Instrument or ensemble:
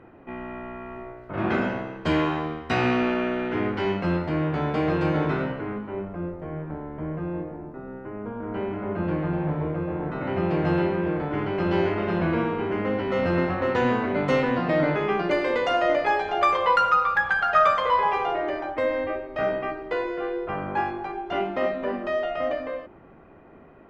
solo piano